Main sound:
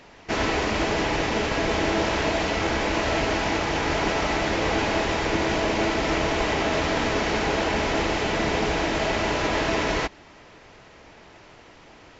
fan